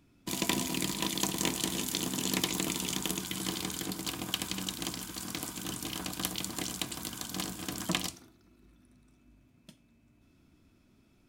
Kitchen Tap Running water
Water running from a kitchen tap
kitchen, water